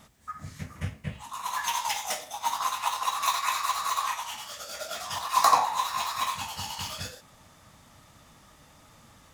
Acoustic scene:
restroom